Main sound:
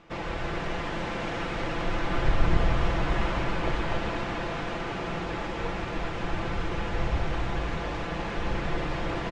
wind